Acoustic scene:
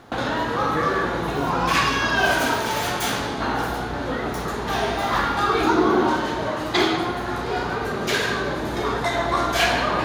restaurant